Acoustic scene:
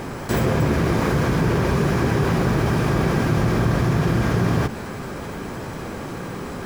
subway